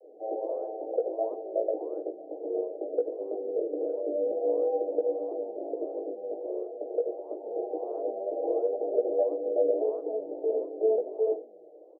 This is background music made by Gumpy!
You can use this in your YT-videos.
OUR CHANNEL: ProAnanas
PROGRAMS USED: Cubase.